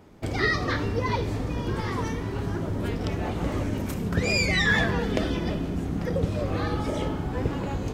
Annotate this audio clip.
Sitting on a playground at Lausitzer Platz in Kreuzberg, Berlin.
Recorded with Zoom H2. Edited with Audacity.